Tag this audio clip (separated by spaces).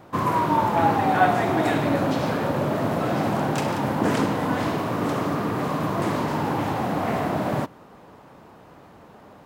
siren silence city night field-recording